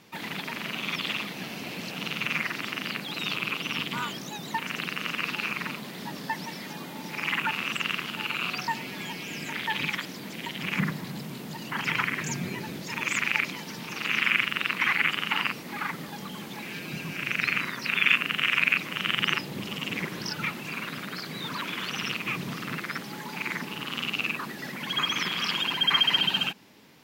varied marsh ambiance with frog calls, Coot calling, Mallard, Sand-Martin, sheep...
nature, spring, marshes, south-spain, birds, ambiance, field-recording